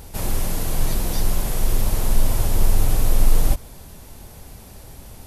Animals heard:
Hawaii Amakihi